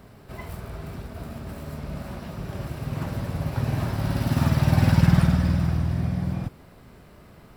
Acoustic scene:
residential area